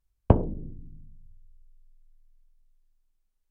Shaman Hand Frame Drum 18 02
Shaman Hand Frame Drum
Studio Recording
Rode NT1000
AKG C1000s
Clock Audio C 009E-RF Boundary Microphone
Reaper DAW